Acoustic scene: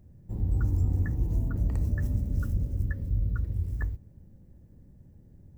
car